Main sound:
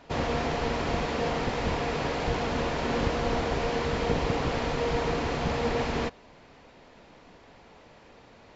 fan